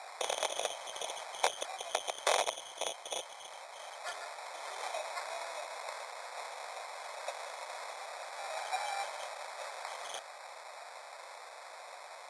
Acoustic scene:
residential area